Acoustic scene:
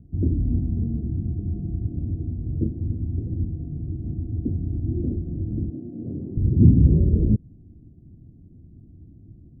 subway